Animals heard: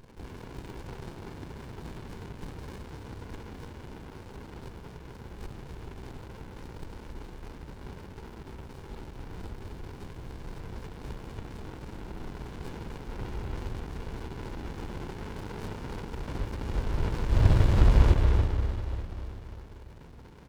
Eurasian Skylark, Hawaii Amakihi